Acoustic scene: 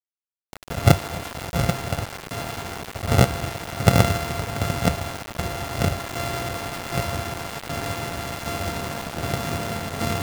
residential area